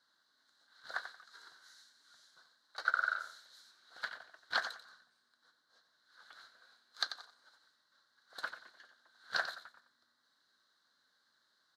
Sitting in computer chair-GAIN 02-01
Sitting in a computer chair